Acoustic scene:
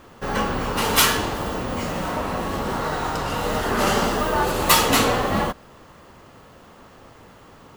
cafe